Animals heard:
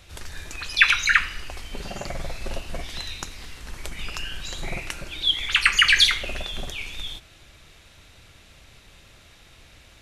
Chinese Hwamei, Hawaii Amakihi, Omao